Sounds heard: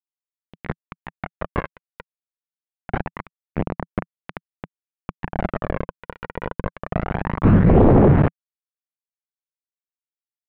thunder, thunderstorm